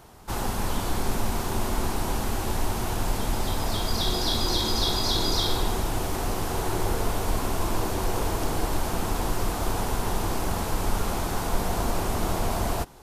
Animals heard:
Ovenbird